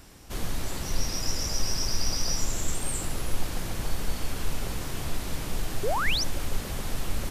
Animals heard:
Blackburnian Warbler